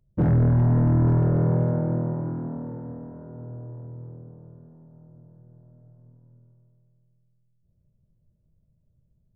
Deep Intense Bass Drone
A sound effect I accidently created while working on a project. Suits itself well for large scale scenes in sci-fi and mystery I would assume.
I am curious.
Drone, Dark, Deep, Film, Brahms, Cinematic, Hit, Bass, Inception